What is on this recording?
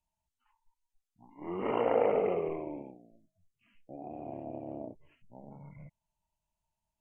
feu venere01
angry, cartoon, zombie, dinosaur, running, monster, loud